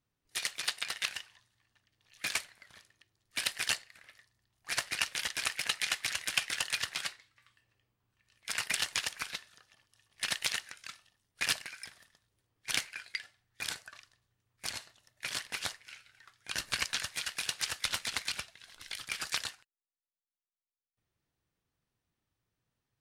Martini Shaker
Sounds of liquid and ice being shaken in a metal cocktail shaker
liquid, shaking